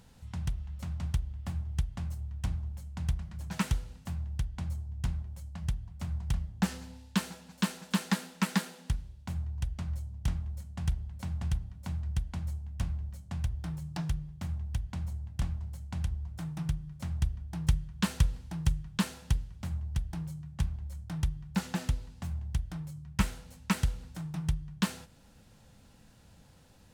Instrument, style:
drum kit, jazz